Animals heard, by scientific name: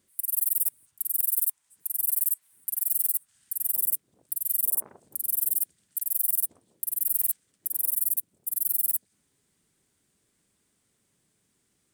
Eugaster guyoni